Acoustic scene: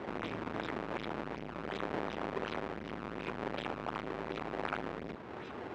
car